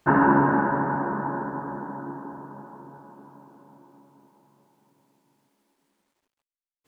ae distGuitarStab
Recorded with lousy microphones, and added lots of reverb.
guitar, stereo, crunch, stab, reverb, distortion